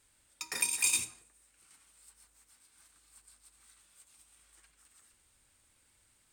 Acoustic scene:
kitchen